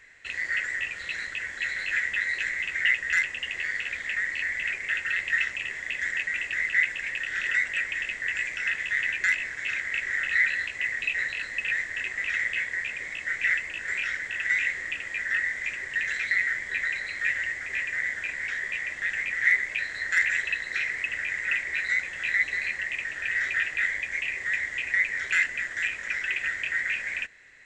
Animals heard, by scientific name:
Boana bischoffi, Boana faber, Boana leptolineata, Scinax perereca, Sphaenorhynchus surdus